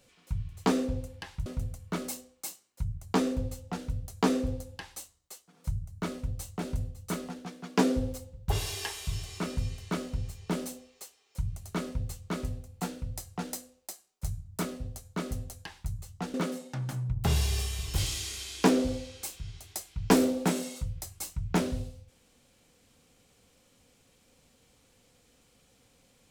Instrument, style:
drum kit, neworleans